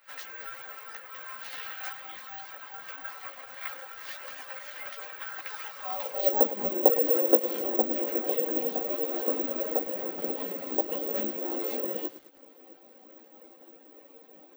20100402.Gent.Sint Baafskathedraal.02
ambiance inside Saint Bavo Cathedral (Sint Baafskathedraal) in Gent, Belgium. Feet dragging, heel tapping, quiet talk. Olympus LS10 internal mics
cathedral, ambiance